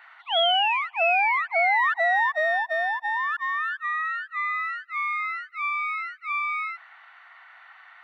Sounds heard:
animal